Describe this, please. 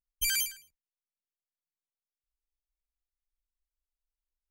A retro video game reload sound effect.